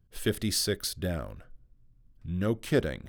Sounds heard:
male speech and man speaking, speech, human voice